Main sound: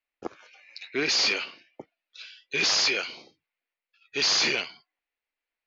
sneeze